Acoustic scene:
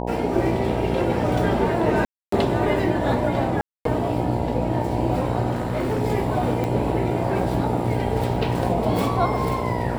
crowded indoor